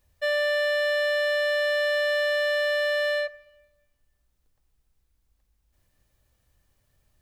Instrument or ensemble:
accordion